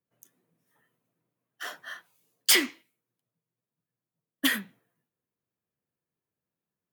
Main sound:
sneeze